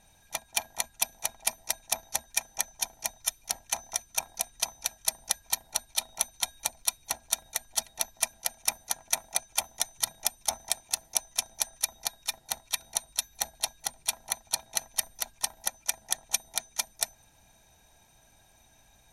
20180403 Kitchen timer
clockwork, clock, kitchen, tension, mechanical, timer, ticks, tic, tac, ticking, tick-tock, time, onesoundperday2018